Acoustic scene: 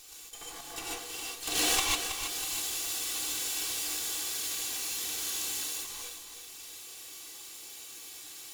kitchen